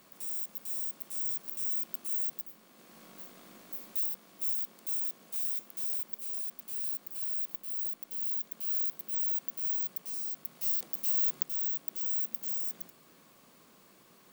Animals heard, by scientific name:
Isophya kraussii